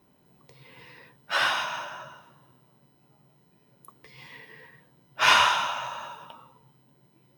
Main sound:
sigh